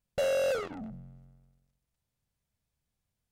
Sound made with the Arturia Minibrute.